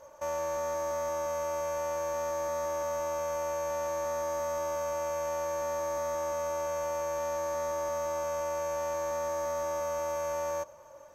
laser sustained
A simple filtered sawtooth wave that sounds like a laser beam! Updated version of "laser_sustained" to remove DC offset and normalize.
laser, noise, sawtooth, synthesized